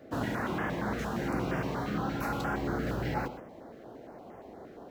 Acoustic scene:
cafe